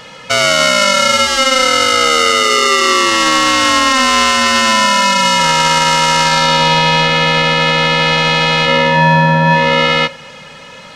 sound created for science fiction film. created with a minimoog.